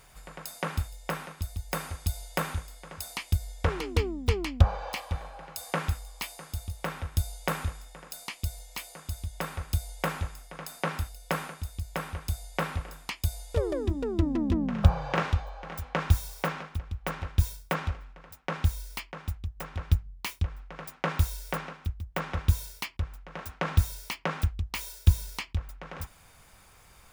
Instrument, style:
drum kit, afrobeat